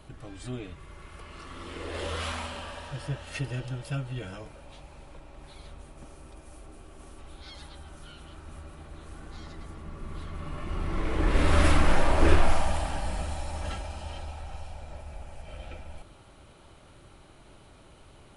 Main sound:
speech